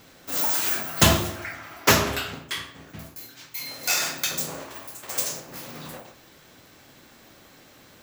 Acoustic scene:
restroom